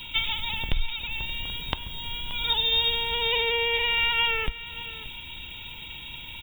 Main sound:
mosquito